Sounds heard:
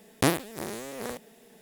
fart